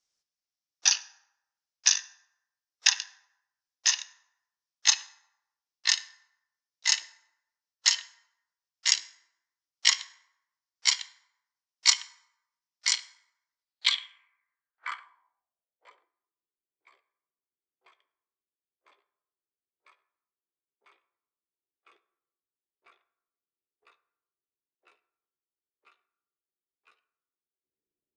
A plain plastic alarm clock clicking